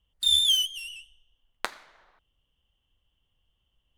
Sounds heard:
fireworks, explosion